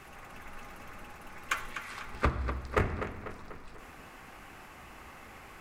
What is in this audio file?
AMBIENTES DE FOLEY sonido del auto puertas al cerrar